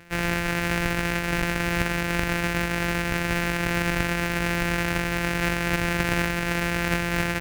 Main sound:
fan